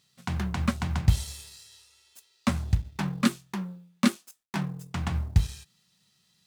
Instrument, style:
drum kit, rock